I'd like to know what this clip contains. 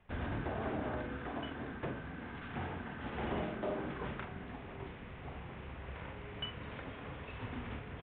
trash sound polution